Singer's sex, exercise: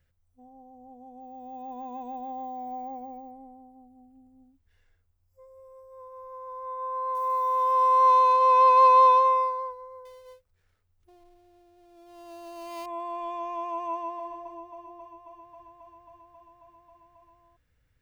male, long tones